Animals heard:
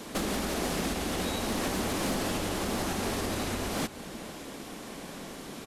Eastern Wood-Pewee